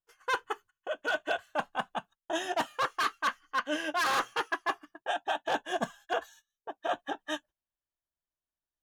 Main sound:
laughter